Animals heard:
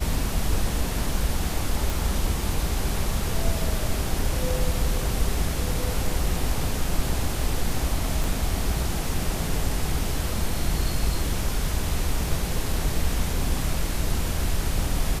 Black-throated Green Warbler